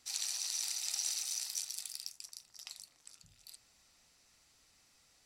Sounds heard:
rattle (instrument), percussion, musical instrument, music